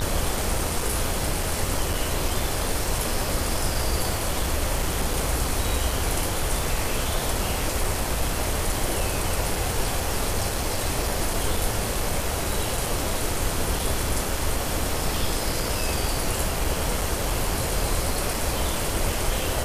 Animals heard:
Orange-crowned Warbler